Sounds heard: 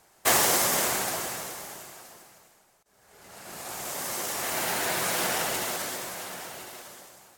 waves and surf, ocean, water